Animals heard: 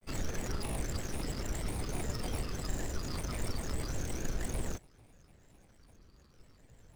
Buff-throated Woodcreeper, Cinnamon-throated Woodcreeper, Hauxwell's Thrush, Piratic Flycatcher, Spix's Guan